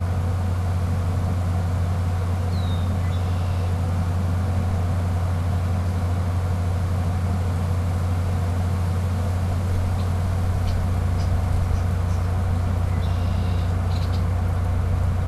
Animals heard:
Red-winged Blackbird